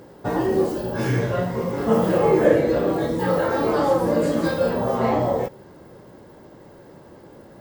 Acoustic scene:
crowded indoor